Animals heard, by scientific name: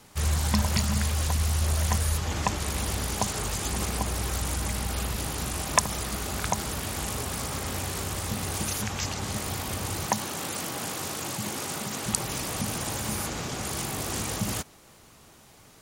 Tettigettalna josei